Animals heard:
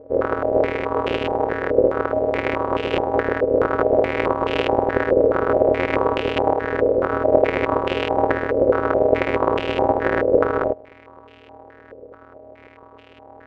Northern Cardinal